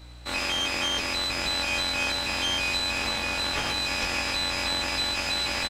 AT&T Cordless Phone off Charger motionless 1700 KHZ
Electro-magnetic interference from an AT&T; cordless phone handset CL82301 when held near the internal Ferrite antenna on the back right of a 13-year-old boombox at 1700 KHZ in the AM broadcast band. Recorded with Goldwave from line-in. You hear a series of beeps shifting between one of 3 tones. These are the fastest and highest pitched standby tones I've come across with this phone. The higher AM frequency picks up an extra buzz not there at lower frequencies.
noise, am-radio, radio-interference, t, beep, hum, sequence-of-tones, electro-magnetic, EMI, EMF, electronic, digital, lo-fi, cordless-phone, buzz, pulse, tone, interference, glitch